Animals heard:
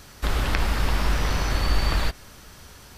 Black-throated Green Warbler